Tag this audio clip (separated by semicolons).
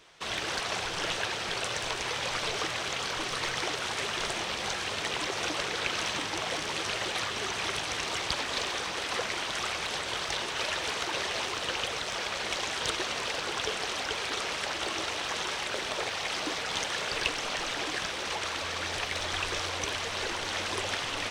cars; flow; gurgle; river; shallow; stream; water